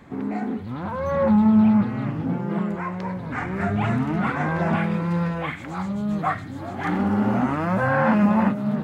Amb cowboy cow dog gaucho
Herd of cows, with gauchos cowboys whistling and dogs barking.